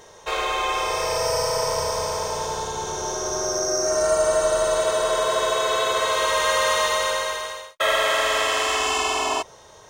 A shuffled and heavily processed sample from the spectrum synth room in Metasynth. There is a large amount of resonance and it is slowed down, but you can still tell it is made from a female voice. The original input was myself singing part of the song Hello by Dragonette.
resonance, creepy, female-voice, metasynth, shimmer, voice-sample, processed-voice, slow, voice, dragonette